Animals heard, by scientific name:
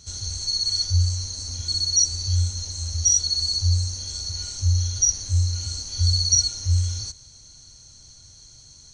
Scinax alter